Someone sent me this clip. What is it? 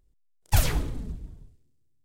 Recorded with Rode SE3
Rubbed fingers of bass guitar strings and sped up, also moved objects past the microphone quickly for a wooshing sound and pitch shifted heavily to create distortion.